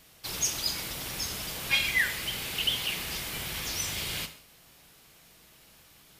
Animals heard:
Speckled Mousebird